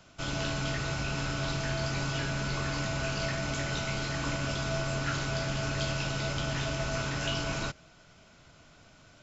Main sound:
pump